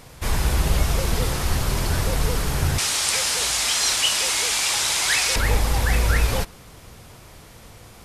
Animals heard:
Slate-colored Boubou